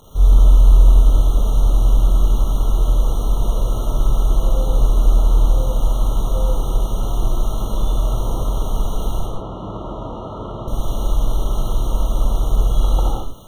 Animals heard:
Hermit Thrush, Mourning Dove